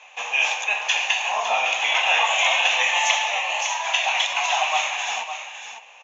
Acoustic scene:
restaurant